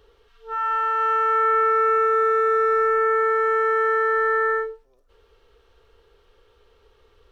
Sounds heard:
wind instrument and woodwind instrument, musical instrument, music